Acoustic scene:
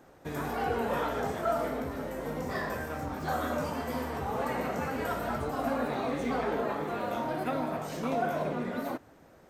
crowded indoor